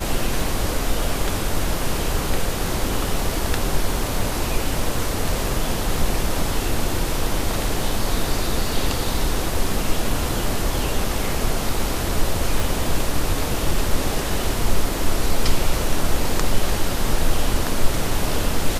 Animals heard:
Ovenbird